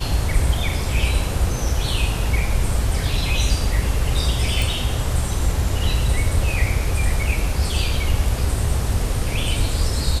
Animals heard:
Gray Catbird, Red-eyed Vireo